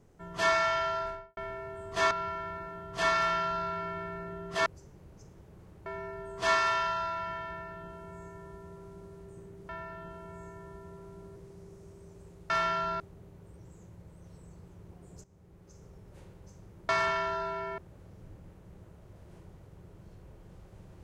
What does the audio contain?
111013 - Sirmione - Kirchenuhr Mit Umgebung
field recording with surrounding of the church in Sirmione and the church bell ringing in between.
bell, church, field-recording